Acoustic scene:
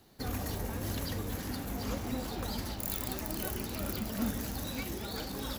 park